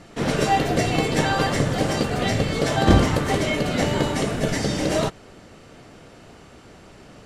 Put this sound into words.
Sound from Douz street